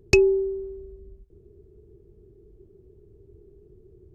SanzAnais 67 G3 doux prc
a sanza (or kalimba) multisampled
african, kalimba, sanza